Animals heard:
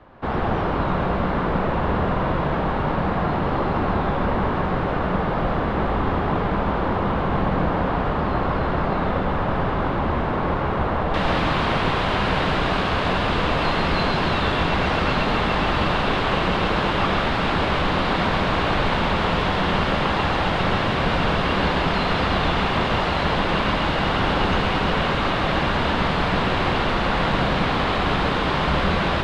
Cabanis's Ground-Sparrow